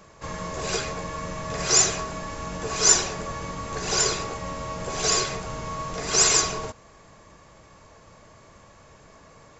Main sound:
slide rail